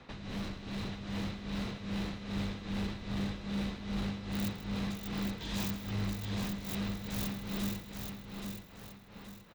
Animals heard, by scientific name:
Rhacocleis baccettii